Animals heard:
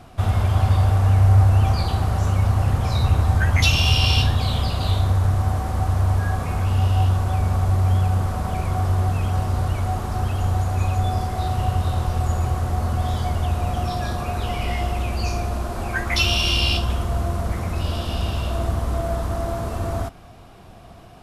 American Robin, Baltimore Oriole, Gray Catbird, Red-winged Blackbird